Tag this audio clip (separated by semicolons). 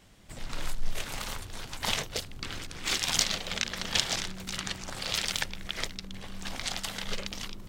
stone; rocks; scraping; pebbles